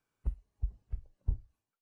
Soft footsteps (I think from patting a blanket) - a sound effect for an online game I and my nine-year-old brother made:
feet, foot, footstep, footsteps, running, step, steps, walk, walking